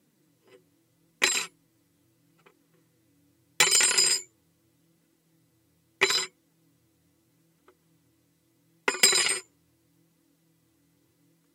spoon drop1
A teaspoon drops onto a wooden counter top. Several takes.
hit, spoon